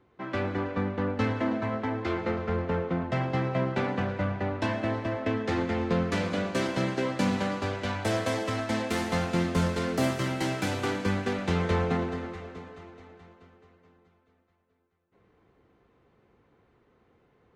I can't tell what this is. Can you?
This one is another Bounce one, Made from the piano and some Windows Programs